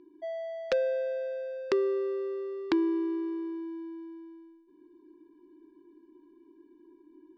4-tone chime DOWN
A simple and short 4-tone chime going down.
microphone, ding, chime, pa